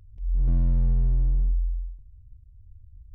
an electronic bass sweep sound